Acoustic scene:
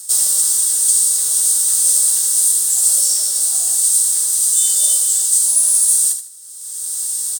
subway station